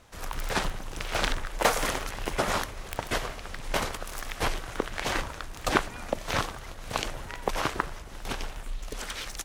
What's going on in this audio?
footsteps in wet coarse sand, close up, some steps in water. Little low frequency boom noise should be remove.
France, 2009
recorded with schoeps CMC6 mk41
recorded on soundddevice 744T
foot, footstep, footsteps, sand, step, steps, walk, walking, walks, wet